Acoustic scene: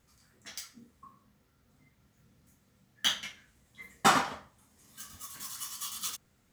restroom